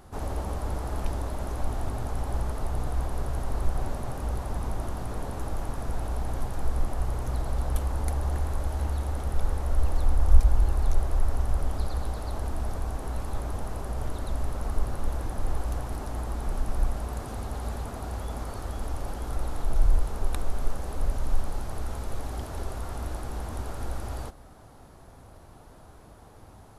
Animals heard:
American Goldfinch